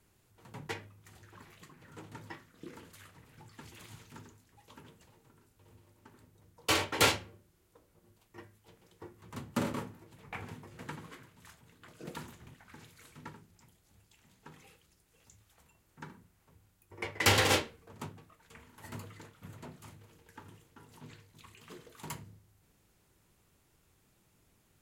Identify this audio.
Vettä kauhotaan peltiseen pesuvatiin. Astioita tiskataan, pestään, ja siirretään toiseen vatiin tai pöydälle.
Paikka/Place: Suomi / Finland / Rautjärvi, Kiilinniemi
Aika/Date: 26.10.1989